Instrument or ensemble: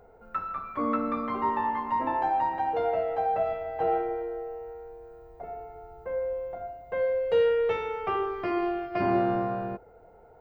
solo piano